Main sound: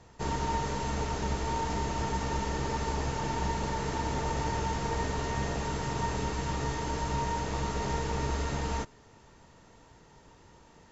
fan